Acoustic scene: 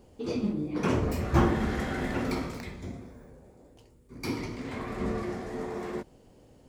elevator